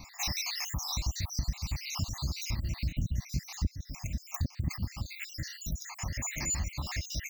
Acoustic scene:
residential area